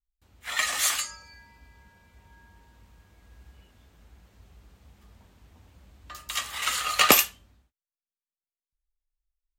Sword being taken from scabbard
Sound effect of a naval sword being removed from scabbard.
metal, owi, Sword, scabbard, sfx